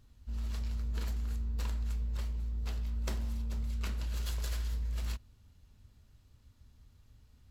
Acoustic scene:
restroom